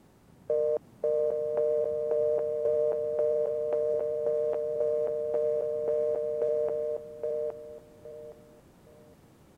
08/01/2018 found tapes excerpt 6
Excerpt from one of two microcassettes; I forgot when/where I found them so I'm using the date of upload as a point of reference.
Lo-fidelity busy signal beeping tone.
answering, beep, found, foundsound, machine, phone, sound, telephone, tone